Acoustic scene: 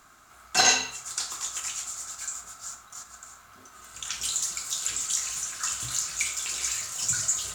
restroom